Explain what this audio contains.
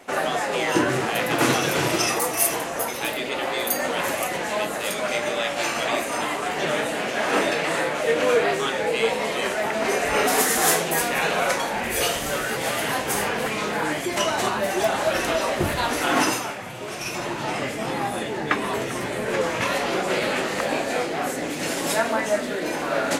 restaurant amb busy noisy
Busy lunchtime at a popular NYC restaurant. Bright and lively. Recorded on Olympus LS-10
ambiance, atmosphere, busy, loud, restaurant